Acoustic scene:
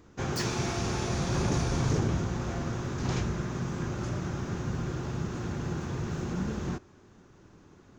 subway